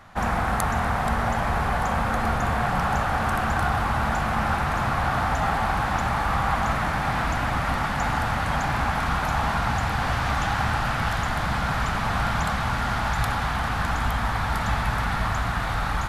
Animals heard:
Northern Cardinal